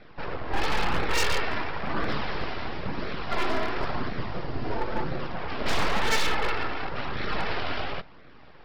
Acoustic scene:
crowded indoor